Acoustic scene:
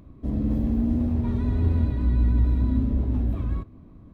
car